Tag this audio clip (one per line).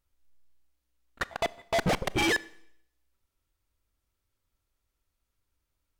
rythmic-distortion
glitch
murderbreak
coleco
core
bending
circuit-bent
just-plain-mental
experimental